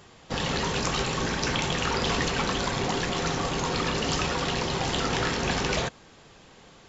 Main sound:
pump